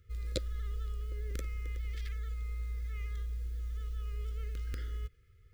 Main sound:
mosquito